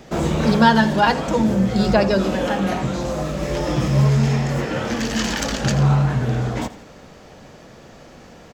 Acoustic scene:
crowded indoor